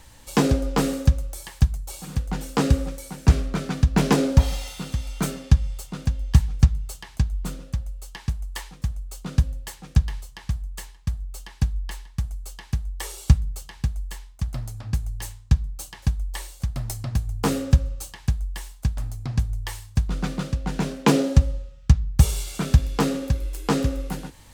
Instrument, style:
drum kit, afrocuban